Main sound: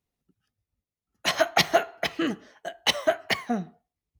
cough